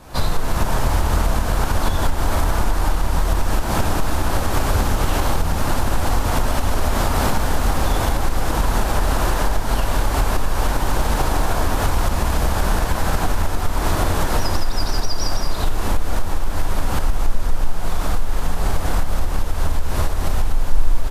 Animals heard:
Blue-headed Vireo, Yellow-rumped Warbler